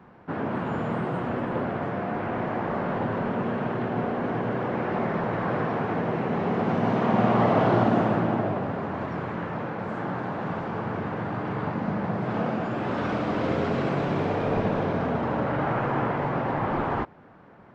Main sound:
truck